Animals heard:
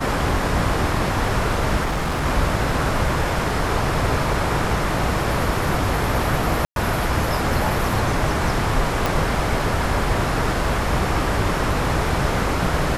unidentified bird